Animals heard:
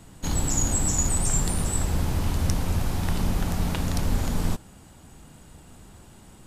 Blackburnian Warbler, Ovenbird